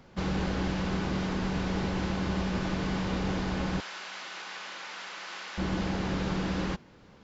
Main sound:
pump